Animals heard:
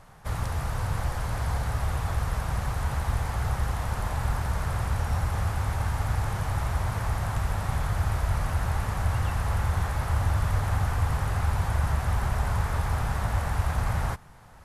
Baltimore Oriole